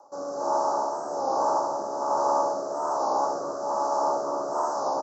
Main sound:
fan